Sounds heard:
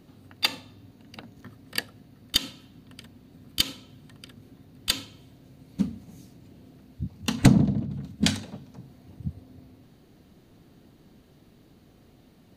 door open close, light switch